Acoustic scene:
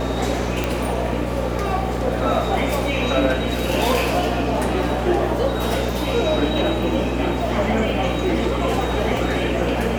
subway station